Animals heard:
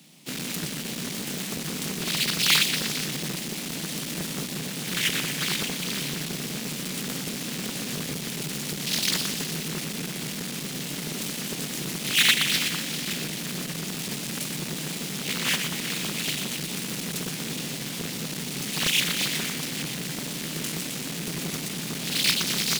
Hermit Thrush